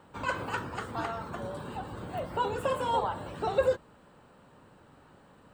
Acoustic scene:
park